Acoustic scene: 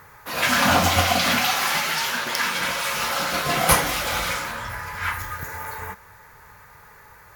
restroom